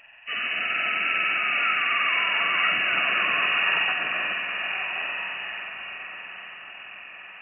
dying monster
creature, Zombie, death, horror